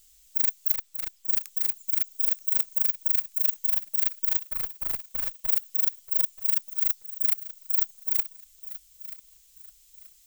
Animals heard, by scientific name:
Platycleis albopunctata